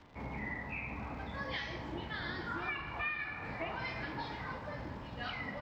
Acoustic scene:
park